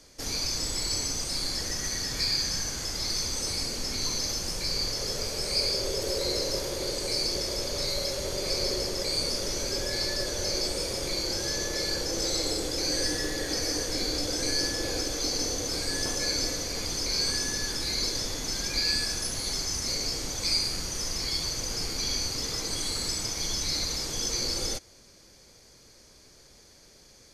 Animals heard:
Amazonian Barred-Woodcreeper, Hauxwell's Thrush, Long-billed Woodcreeper, unidentified bird